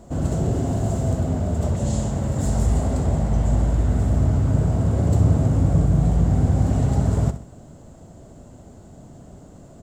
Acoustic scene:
bus